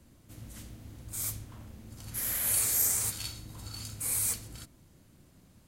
spraying paint with a graffiti spraypaintcan
recorded with zoom H2N